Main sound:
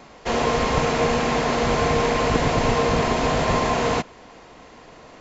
fan